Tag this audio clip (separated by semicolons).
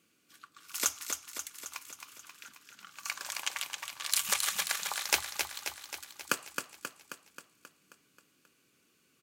munch; grow; pepper; vines; eat; interior; wet; apple; crunch; chew; zombie; bell; bite